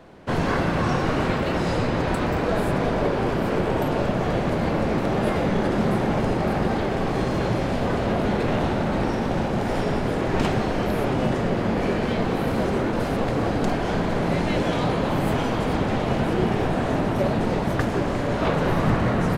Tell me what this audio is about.
I made this recording standing on a landing overlooking the great hall of Grand Central Terminal in New York City. You can hear general ambiance, chatter, announcements, and train sounds. This recording was made on the evening of 25 March 2008 with a Zoom H4. Light post-production work done in Peak.